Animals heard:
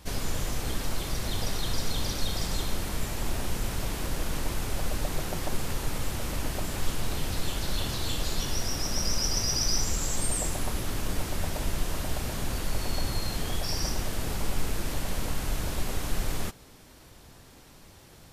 Black-throated Green Warbler, Blackburnian Warbler, Ovenbird